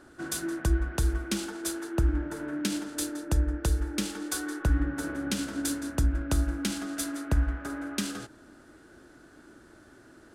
Some clicks & cracks here.. Kontakt 5 has been giving me some performance issues lately.
Guitar Passage (90 BPM_ E Minor) by SSS_Samples
License -
Over the city Piano theme by EKVelika
License -
License -
kick 2 psy by brudelarge
License -
Spyre Break 27 by eryps
License -
dance, stab, reverb, recording, delay, loop, synth, effect, atmosphere, trance, space, loopmusic, drums, music, ambient, electronic, pad, sound, piano, Mix